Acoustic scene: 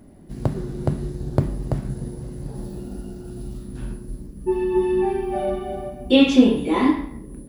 elevator